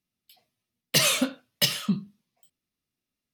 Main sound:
cough